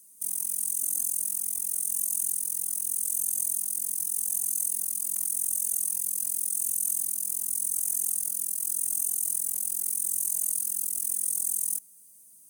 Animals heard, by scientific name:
Bradyporus dasypus